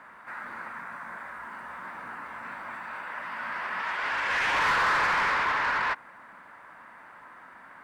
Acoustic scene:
street